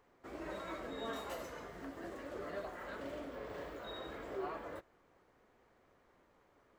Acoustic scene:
subway station